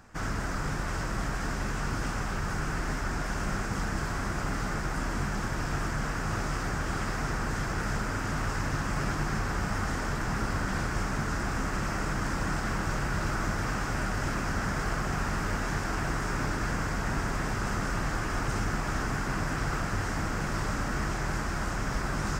20170628 Heavy Rain in Bangkok 03
Heavy rain in Bangkok, Thailand, recorded inside the house.
Microphone: MXL V67 -> Audio Interface: Focusrite 2i4
lightning, nature, rain, shower, storm, thunder, thunderstorm, weather